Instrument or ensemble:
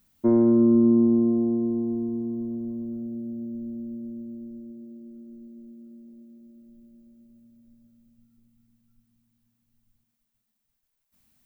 folk harp